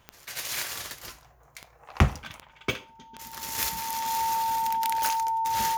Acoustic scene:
kitchen